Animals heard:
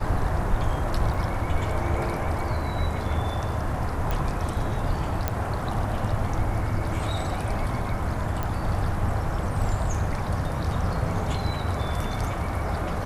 Black-capped Chickadee, Common Grackle, Tufted Titmouse, White-breasted Nuthatch